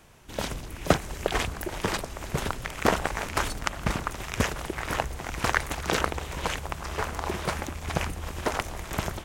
Two people marching over the desert or on dirt. Some clothes rustle and YKK zippers tingling.
Recorded on a Mixpre6 with LOM Uši microphones.